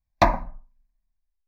Wood Impact 1
This is a recording of me dropping a heavy socket on a table in such a way that it doesn't tumble.